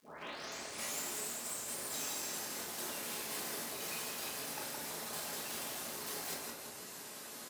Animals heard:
Blackburnian Warbler, Red-eyed Vireo